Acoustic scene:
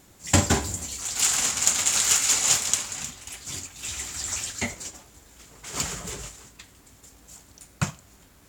kitchen